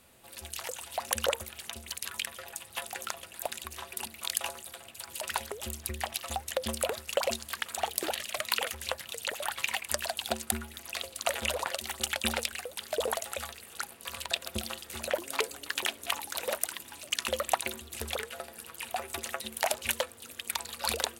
Irregular, Low Frequency Dropping Water
Single Small Fountain recording, with Zoom H4
splash, relaxing, fountain, relaxation, brook, trickle, trickling, flow, meditative, liquid, gurgling, creek, field-recording, ambient, flowing, shallow, water, waves, river, bubbling, babbling, nature, stream, gurgle